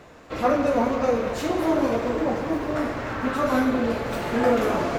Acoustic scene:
subway station